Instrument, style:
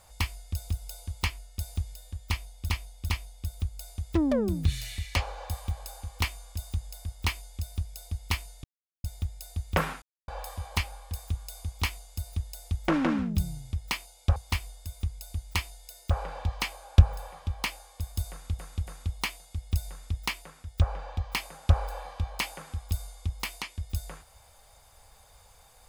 drum kit, rock